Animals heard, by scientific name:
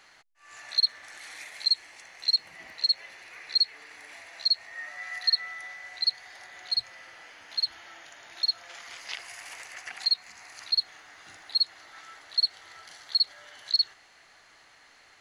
Gryllus veletis